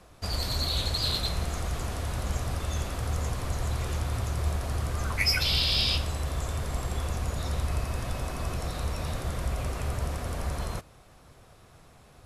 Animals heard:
Red-winged Blackbird